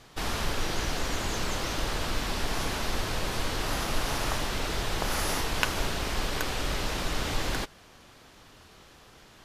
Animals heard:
American Redstart